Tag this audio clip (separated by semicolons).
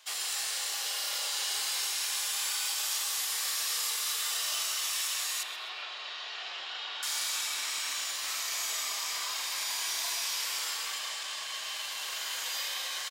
industrial; metal; power-saw; synthetic